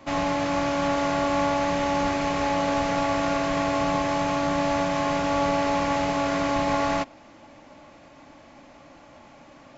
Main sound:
fan